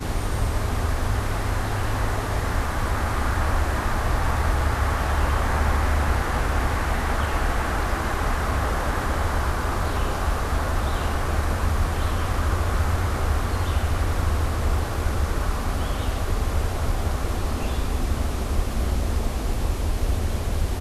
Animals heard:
Red-eyed Vireo